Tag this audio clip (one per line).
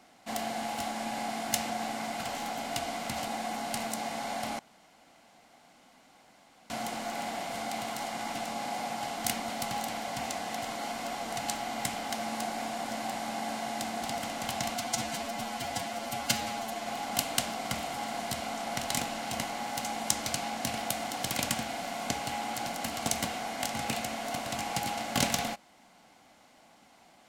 pour
crackle
cornelius
switch
food
cook
snap
fan
pop-corn